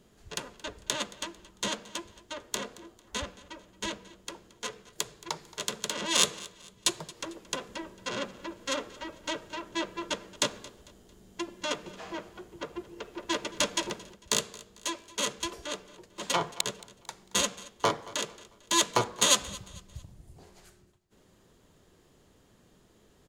Meatle Chiar Sqeek 1
This is a squeak form a office chair.
Chair, Large, Office, Squeak